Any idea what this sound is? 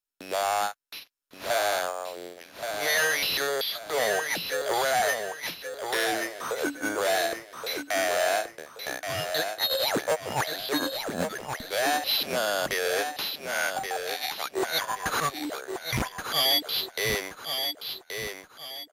thats no it
YOU LOSE!! one of a series of samples of a circuit bent Speak N Spell.
bent, circuit, circuitbent, glitch, lo-fi, lofi, speak, spell